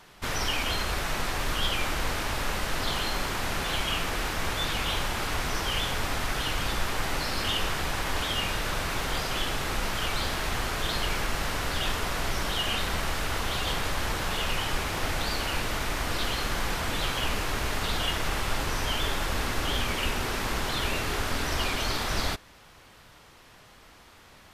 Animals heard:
Ovenbird, Red-eyed Vireo